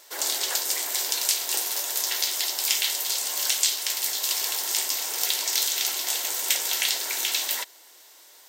Shower sound recording
bath, drip, drizzle, deluge, bathroom, downpour, water-falling, running, faucet, shower-sound, shower, water